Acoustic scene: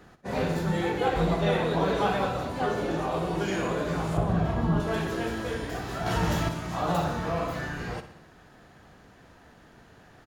crowded indoor